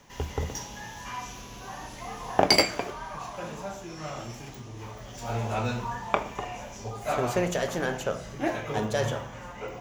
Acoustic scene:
restaurant